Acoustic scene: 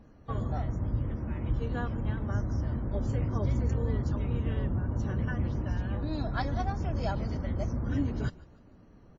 car